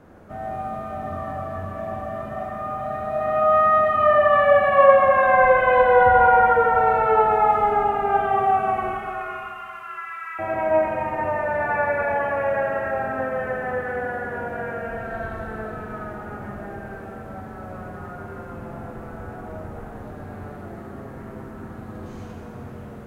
This Tornado warning siren is enough to scare you. Although the recording doesn't have the cleanest start it runs long enough until the siren fades off to be a good sample.